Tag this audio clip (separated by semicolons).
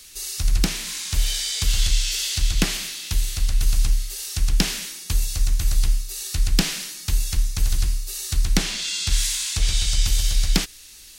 Drum-Set; Compressed; Mastering